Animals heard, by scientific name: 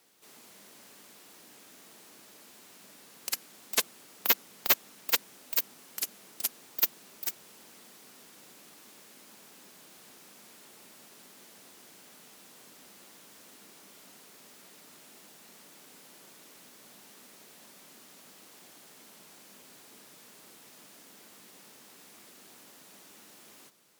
Thyreonotus corsicus